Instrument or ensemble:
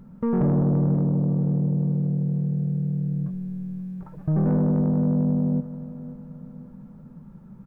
electric guitar